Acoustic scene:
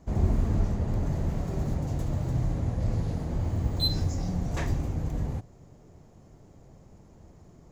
bus